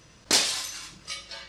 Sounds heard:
shatter, glass